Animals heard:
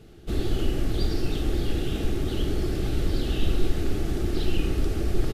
Red-eyed Vireo